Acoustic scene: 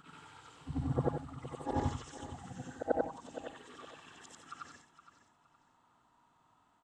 kitchen